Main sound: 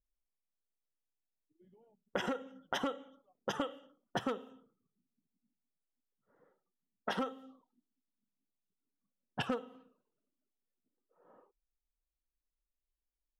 cough